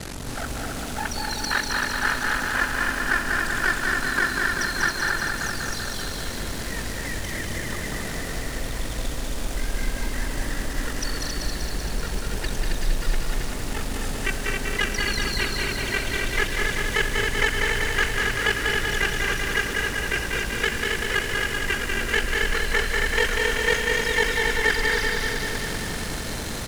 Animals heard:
Erckel's Francolin, Warbling White-eye